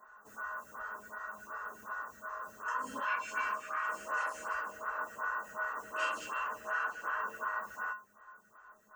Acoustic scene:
elevator